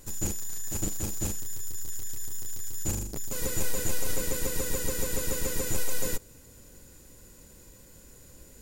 more fun noise!